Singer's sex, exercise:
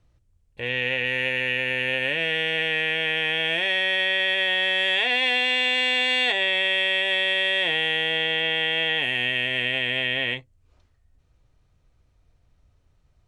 male, arpeggios